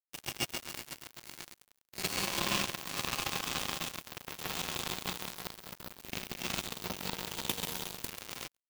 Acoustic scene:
car